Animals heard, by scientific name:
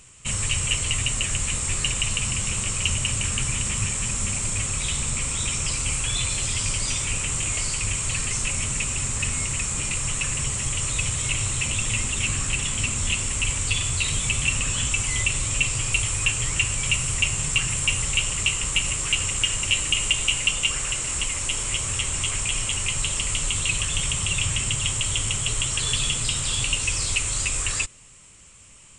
Sphaenorhynchus surdus